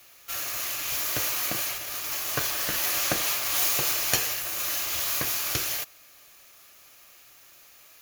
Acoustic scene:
kitchen